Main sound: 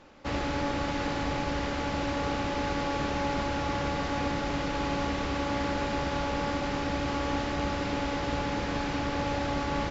fan